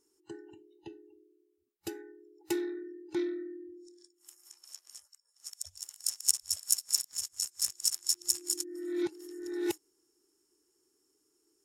Back and Forth (Plunking and Shaker)
A short mix of forward and reversed plunking on a percussion instrument made of a coconut and steel tabs from Jamaica and some shaker egg behind.